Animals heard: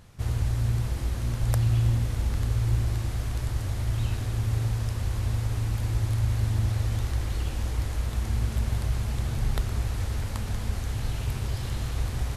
Red-eyed Vireo